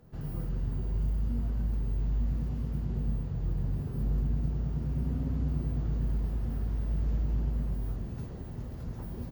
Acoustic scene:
bus